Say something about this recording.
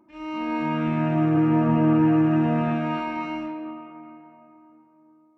cello mixdown 2
Variations on Thirsk's "Cello Loop" , with beginning and end, with reverb